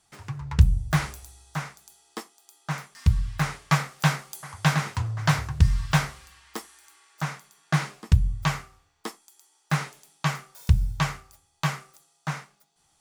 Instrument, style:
drum kit, rock